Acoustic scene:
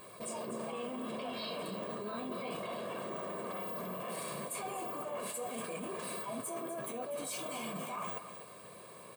bus